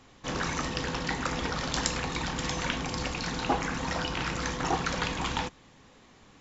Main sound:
pump